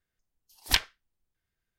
Fast Page Turn - 5
Turning a page of a book
book, books, flick, flip, flipping, library, newspaper, page, pages, paper, read, reading, swoosh, turn, turning, whoosh, woosh